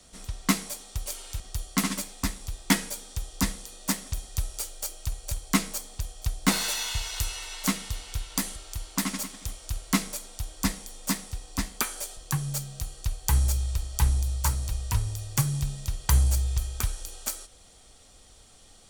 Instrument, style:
drum kit, latin